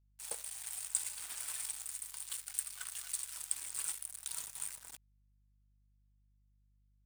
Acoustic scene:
kitchen